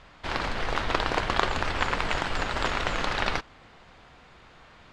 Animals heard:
Black-and-white Warbler